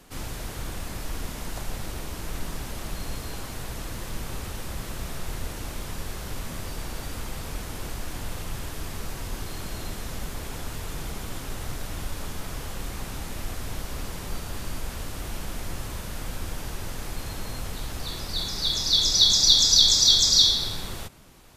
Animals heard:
Black-throated Green Warbler, Ovenbird